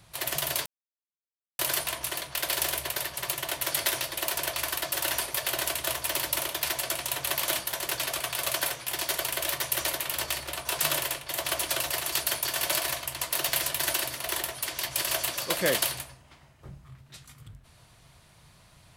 In Man of La Mancha a moving stairway descends to the stage. I made a loop of chain hung over a catwalk railing, and running over a peace of conduit. I recorded the sound as a stage hand ran the chain over the rail. Chains Reversed is the reversed version. I played both versions at the same time and stopped it with the Stairway down sound.
Catwalk, ManOfLaMancha, Moving, Stairway